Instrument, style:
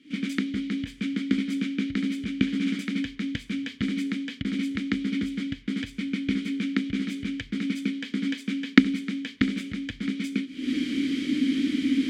drum kit, latin